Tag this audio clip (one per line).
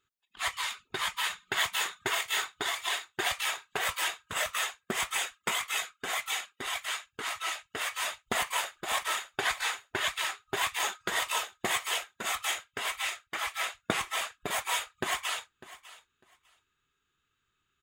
boing
bounce
pogo
spring
stick